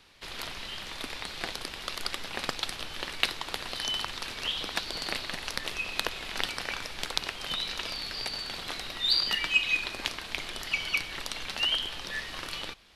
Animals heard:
Apapane, Iiwi